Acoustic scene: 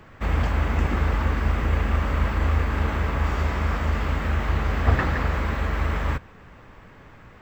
residential area